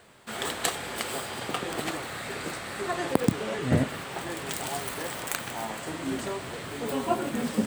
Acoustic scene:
crowded indoor